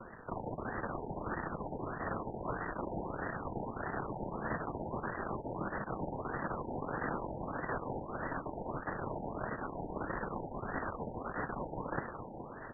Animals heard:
Dark-eyed Junco, Ovenbird, Swainson's Thrush